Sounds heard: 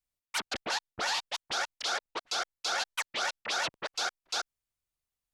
scratching (performance technique), musical instrument, music